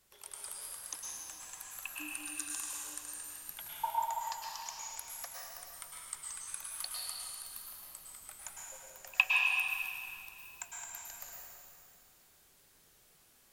A granular effect applied on a drum sample. It now sounds like water.
water, granular